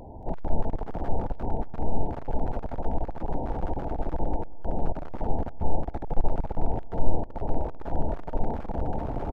space wind(long)
Starting with a small amplitude sine wave of less than 1 db and 240 hertz. Wave was stretched by increasing tempo while
making specific changes in equalization(bands). The
wind sound was created using the GVerb plug-in before the
wave train was stretched.
wind, spaceship, white-noise, drone, ambient